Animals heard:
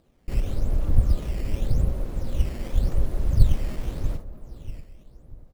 Canada Goose